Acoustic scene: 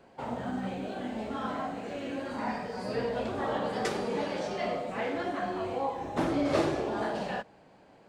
cafe